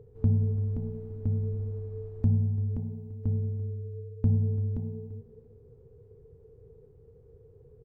RACCA Guillaume 2019 2020 drumtunnel
I took a sinusoidal curve that I duplicated. I phased the second curve with parameters of: phases 18. I added the reverberation on the second track: reducing the treble tones to 5, the tones bass at 50 and pushing the reverb to 90. Then I added echo to both tracks. I added a noise track that I wanted to embellish to give the impression of a sound when outside. It makes you think of the sound of the air. For that, I modified the reverberation of the noise that I pushed to 85 then I modified the bass and treble sound. I changed the bass to -30 dB and treble to -25 dB. Finally I changed the output acute to 20 dB. The sound is reminiscent of a siren, an alarm outside.
I added another sinusoidal track that starts at 5 seconds, cuts at 10 seconds then returns to 15 seconds until the 19th seconds. It increases the amplitude of the sound.
I added bass rimset that add a drum effect to the sound.
air, ambiant, drum, scary, sound, tunnel, war, wind